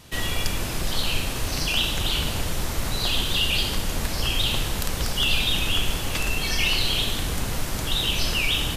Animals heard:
Red-eyed Vireo, Wood Thrush